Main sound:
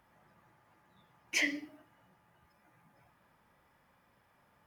sneeze